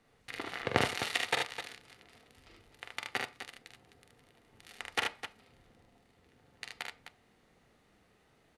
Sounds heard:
crackle